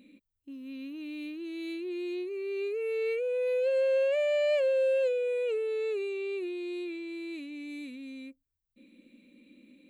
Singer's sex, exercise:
female, scales